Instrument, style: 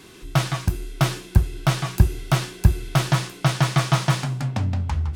drum kit, rock